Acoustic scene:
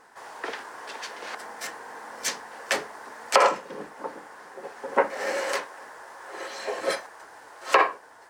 kitchen